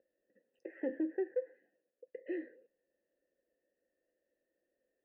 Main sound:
laughter